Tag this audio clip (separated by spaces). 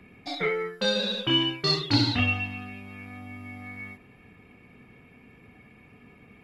an1-x syntheline